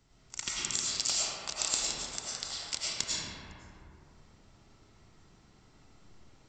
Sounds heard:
wood